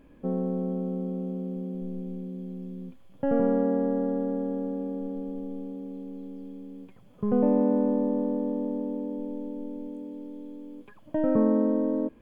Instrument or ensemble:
electric guitar